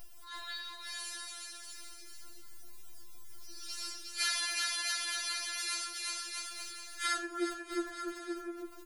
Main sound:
sigh